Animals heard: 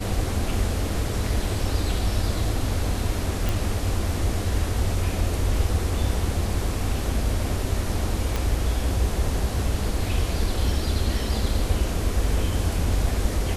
Common Yellowthroat